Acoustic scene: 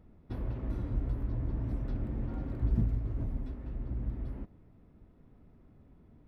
car